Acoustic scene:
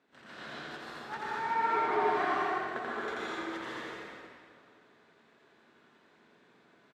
park